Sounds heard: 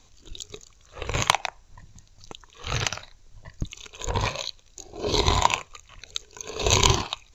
chewing and mastication